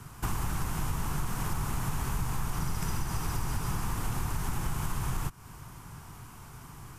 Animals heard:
Dark-eyed Junco